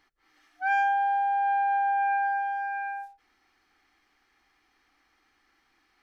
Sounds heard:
wind instrument and woodwind instrument, musical instrument, music